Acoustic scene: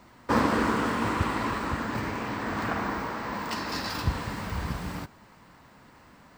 street